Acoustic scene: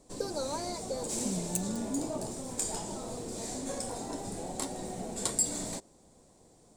restaurant